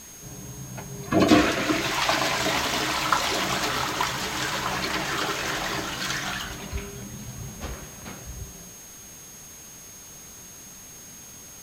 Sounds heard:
toilet flushing